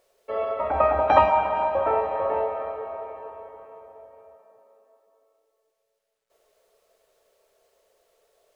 Fast phrase expressing a question mark or expectation.